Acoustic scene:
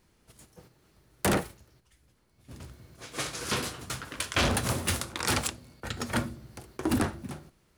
kitchen